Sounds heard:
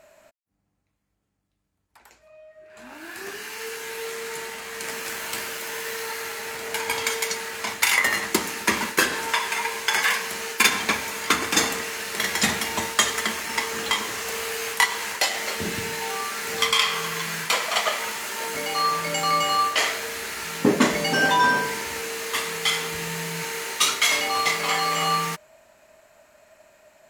cutlery dishes, phone ringing, vacuum cleaner